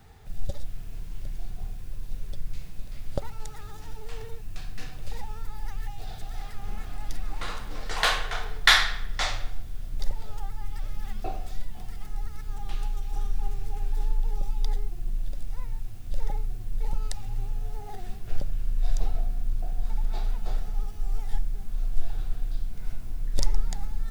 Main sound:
mosquito